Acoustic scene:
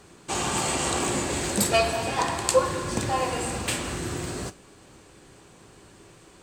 subway station